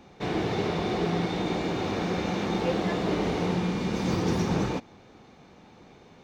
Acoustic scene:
subway